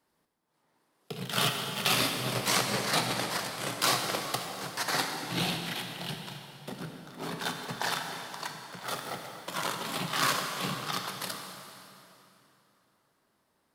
Icy car
Removing ice from a car. Recorded with a Zoom H1.
car, field-recording, frost, ice, snow, winter